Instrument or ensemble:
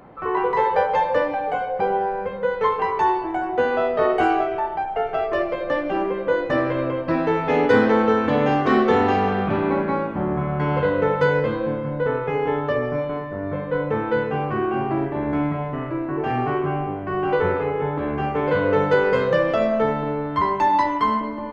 solo piano